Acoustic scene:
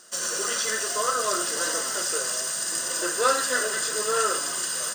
restaurant